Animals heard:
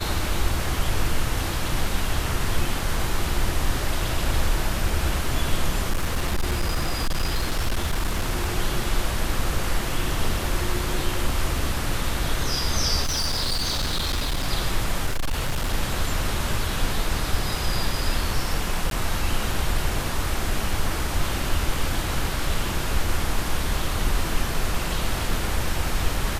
Black-throated Green Warbler, Louisiana Waterthrush, Ovenbird